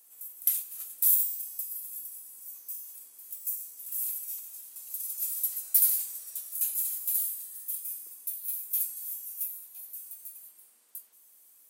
metallic coathook
Note: It sounds far better after being downloaded because it has pretty nice overtones
This shit is meant to tickle your brain :> enjoy